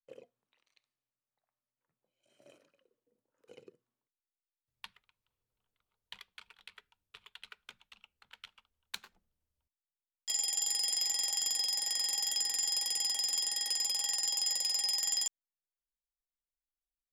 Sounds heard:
coffee machine, keyboard typing, phone ringing